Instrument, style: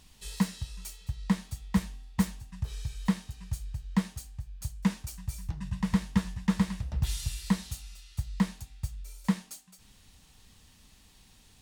drum kit, rock